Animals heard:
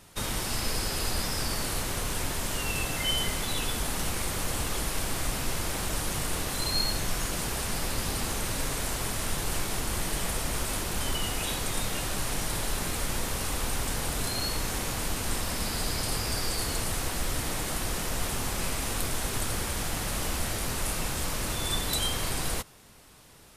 Hermit Thrush, Orange-crowned Warbler